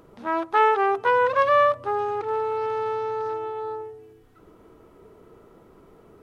This sample was made by friend of mine, trumpet player Andrej, in one of our session.